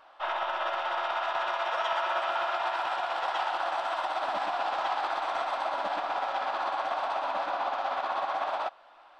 tremolos delays
scream, processed, fx